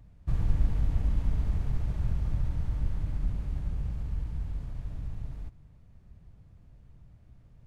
Custom ambiance sound. Made in Audacity.
aftermath, ambiance, blow, cloudy, eerie, ghost, rainy, shuttle, somber, space, suspence, town, whispy, wind